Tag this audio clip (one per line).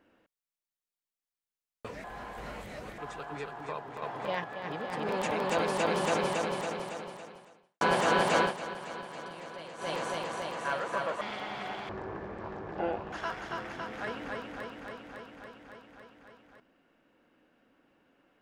Hilary
Political
Wappaapahaha